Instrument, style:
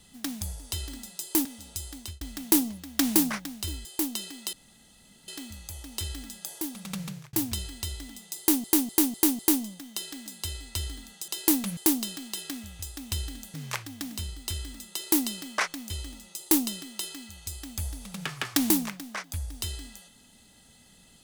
drum kit, afrocuban